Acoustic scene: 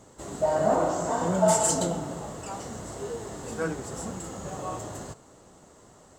subway